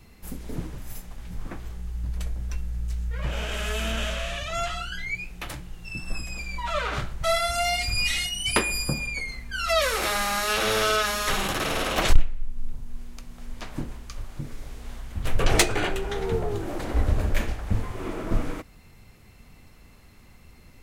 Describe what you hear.
Door Sequence
door, sequence